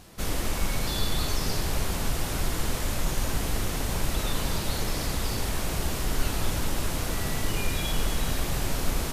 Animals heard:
Hermit Thrush, Magnolia Warbler